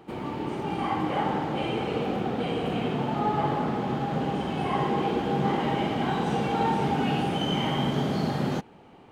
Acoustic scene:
subway station